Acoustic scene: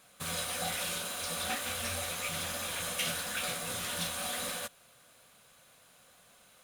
restroom